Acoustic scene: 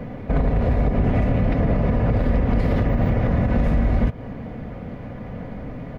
bus